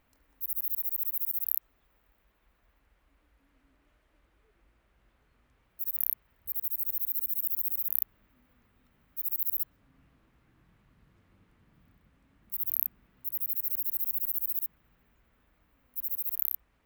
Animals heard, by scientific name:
Platycleis affinis